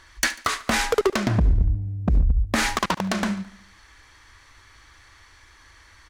A trap beat made with XLN Addictive Drums in FL Studio 10. 130bpm. Modified the beat using Sugar Bytes Effectrix. 22/10/14.